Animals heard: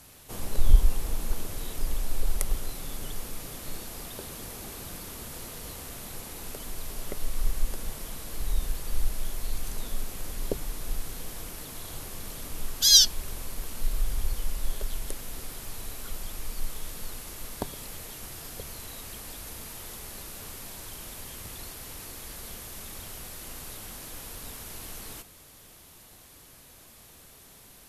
Eurasian Skylark, Hawaii Amakihi